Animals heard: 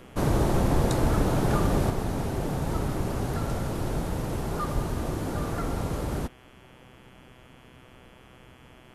Canada Goose